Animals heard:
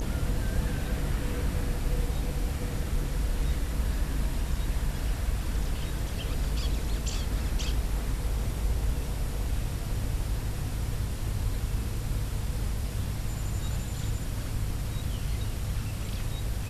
White-browed Sparrow-Weaver